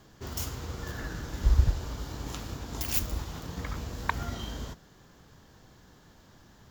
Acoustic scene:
park